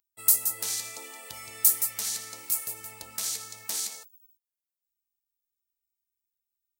Added a few layers of subtle vocals (my voice) and did some remastering.